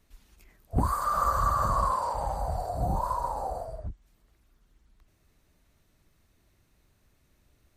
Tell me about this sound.
wind breeze swoosh air gust
breeze, air, gust, wind, swoosh